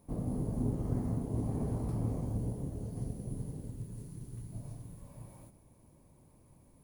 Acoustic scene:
elevator